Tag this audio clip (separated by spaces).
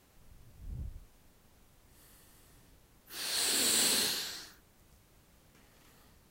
snorting cocaine sniff powder nose